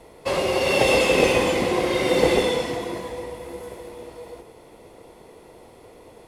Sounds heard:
train, rail transport, vehicle